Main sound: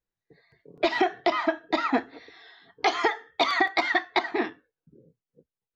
cough